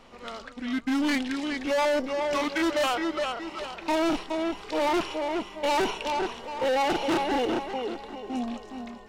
Help me horror cry
help me cry of desperation by a person being bothered by demons and mental torment by wife did the verbal cry and a tri mix of her voice at three pitches as the demons with water dripping recorded in my kitchen sink with hand held mic on my laptop. I find doing my own sounds are much easier than doing video productions and it is a lot of fun.
cry, demons, desperate, erie, help, horror, me, moan, moaning, monster, person, torment